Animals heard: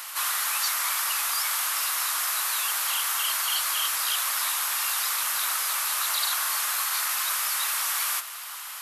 Black Francolin, Hawaii Amakihi